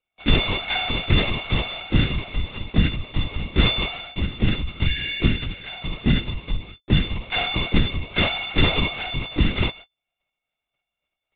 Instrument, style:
drum kit, rock